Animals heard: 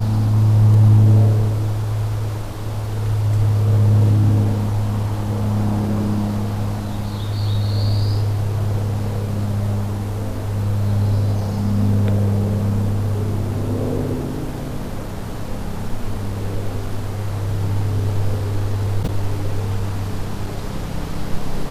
Black-throated Blue Warbler, Chestnut-sided Warbler